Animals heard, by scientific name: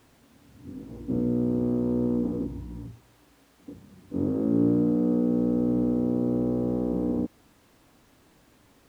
Chorthippus mollis